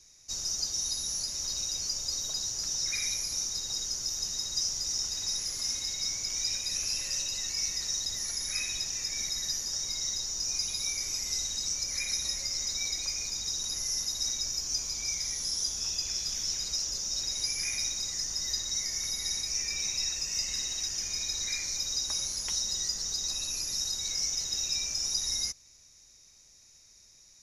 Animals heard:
Black-faced Antthrush, Buff-breasted Wren, Goeldi's Antbird, Hauxwell's Thrush, Spot-winged Antshrike, Striped Woodcreeper